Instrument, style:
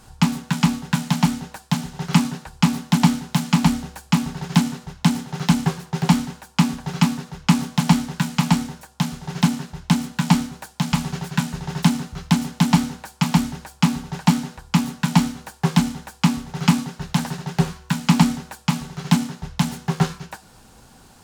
drum kit, neworleans